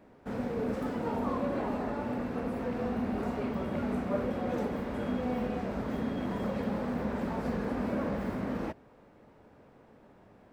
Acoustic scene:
subway station